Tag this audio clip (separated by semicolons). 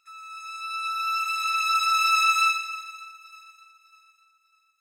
Music-Based-on-Final-Fantasy; Rise; Sample; String; Violin